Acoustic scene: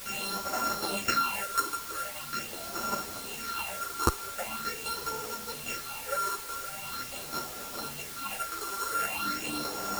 cafe